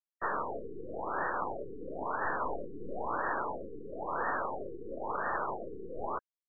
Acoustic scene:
park